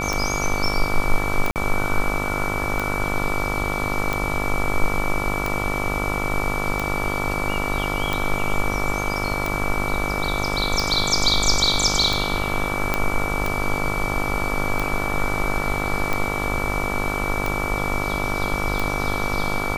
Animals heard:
American Crow, Brown Creeper, Dark-eyed Junco, Ovenbird, Scarlet Tanager